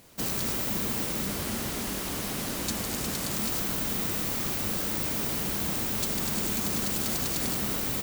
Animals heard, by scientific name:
Chorthippus albomarginatus